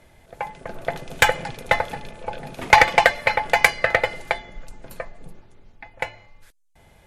This sound is when someone finds a book and turns a wheel for moving the shelves.
library, campus-upf